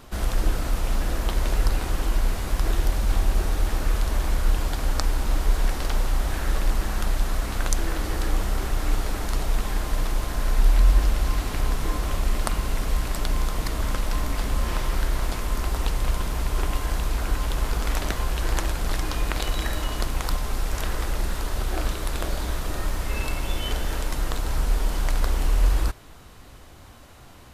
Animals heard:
Hermit Thrush, Ovenbird